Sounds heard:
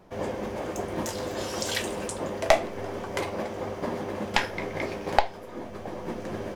engine